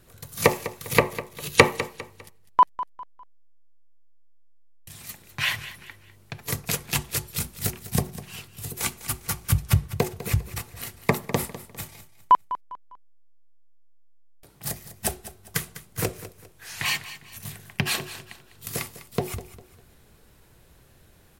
Chopping onion
catering, empty, field-recording, kitchen, sink, stereo, water